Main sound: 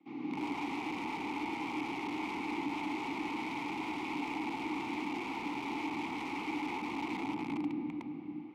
fan